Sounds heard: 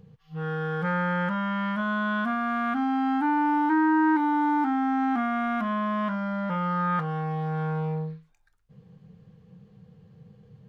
wind instrument and woodwind instrument, musical instrument, music